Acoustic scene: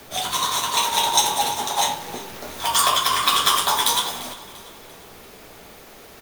restroom